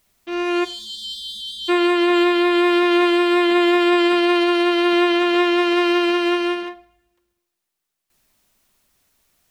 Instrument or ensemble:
viola